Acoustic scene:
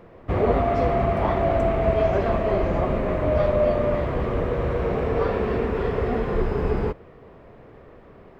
subway